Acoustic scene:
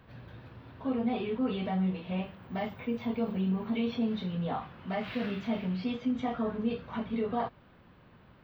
bus